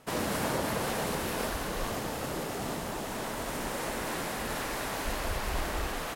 Seaside Stereo 2
Raw recording of the seaside. Edited with Audacity.